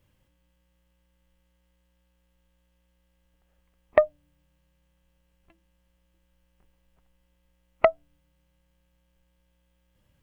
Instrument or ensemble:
electric guitar